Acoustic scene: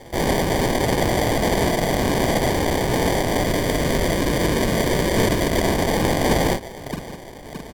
residential area